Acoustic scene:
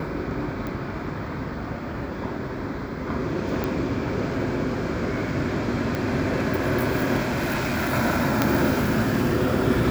residential area